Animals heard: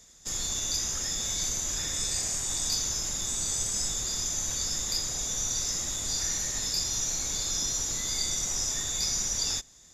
Hauxwell's Thrush, unidentified bird